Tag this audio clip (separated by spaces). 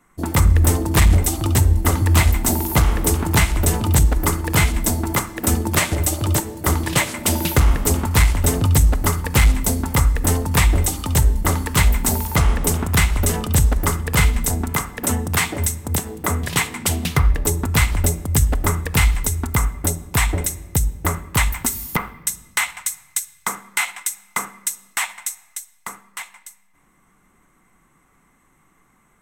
drum bass synth techno electronic tekno beat hard bassloop dance trance electro loop